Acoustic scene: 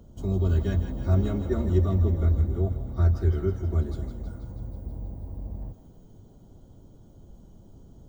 car